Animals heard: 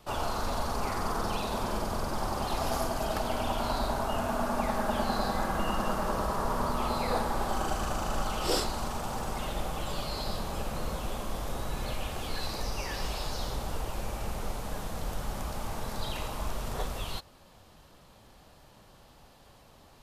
Chestnut-sided Warbler, Eastern Wood pewee, Red Squirrel, Red-eyed Vireo